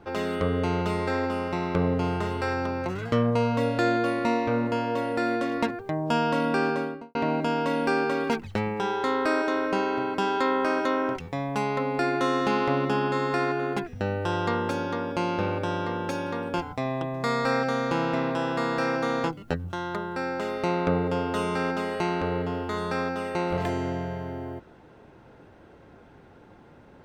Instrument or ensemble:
acoustic guitar